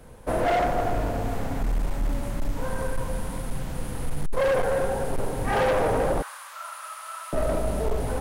stray dogs
A very common street summer night ambiance for a street in Bucharest. You can also hear the crickets sounds.
night, bucharest, barking, dogs, crickets, street